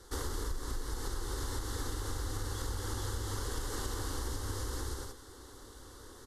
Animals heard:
Scarlet Tanager